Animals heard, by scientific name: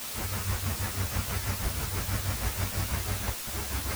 Chorthippus biguttulus